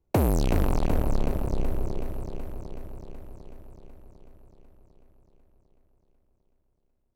Dirty Hit
Distorted, delayed kick made on a Novation Nova
boom, bang